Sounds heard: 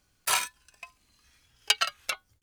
dishes and pots and pans, glass, domestic sounds and home sounds